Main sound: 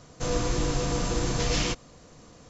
valve